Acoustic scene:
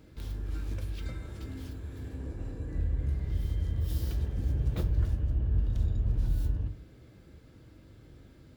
car